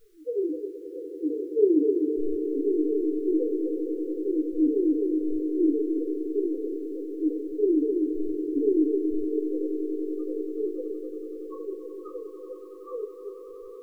Song4 PIANO Do 4:4 80bpms
80, beat, blues, bpm, Chord, Do, HearHear, loop, Piano, rythm